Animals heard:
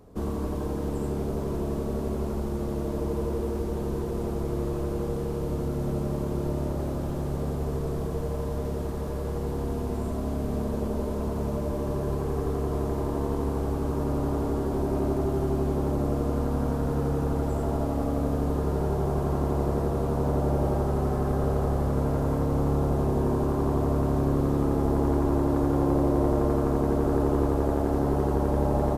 White-throated Sparrow